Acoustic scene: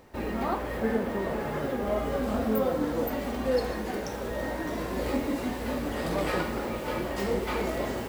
restaurant